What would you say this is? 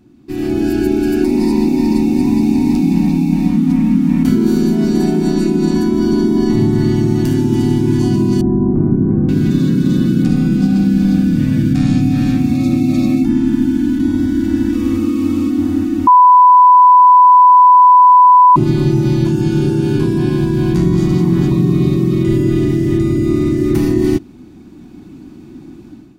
ambient electronic drones
ambient, electronic, drones